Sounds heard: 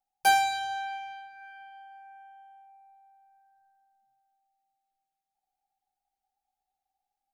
keyboard (musical), musical instrument, music